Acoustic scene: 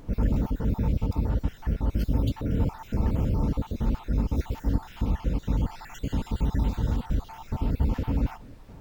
bus